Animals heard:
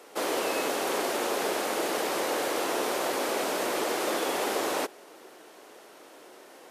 Black-headed Grosbeak